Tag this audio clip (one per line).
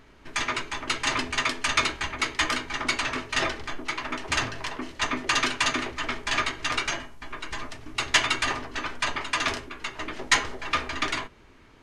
pipe
rustle
squeek